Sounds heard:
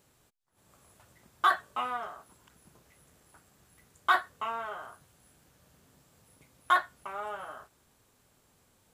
animal